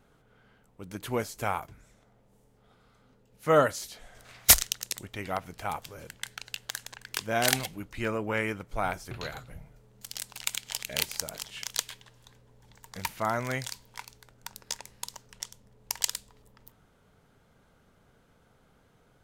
Pouring a Monster Mega Energy Drink
This is me narrating a sound of a Monster Mega Energy Drink being opened, with a twist top and plastic wrap. Recorded with a Yeti Stereo microphone, by Blue Microphones.
Monster, Drink, Narration, Monster-Mega, Opening, Energy, Drinking